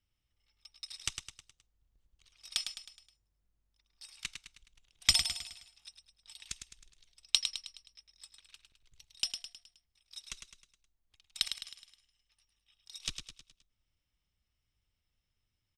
Opening and closing of a metal garlic crusher. Great for metal devices, latches, switches, gates.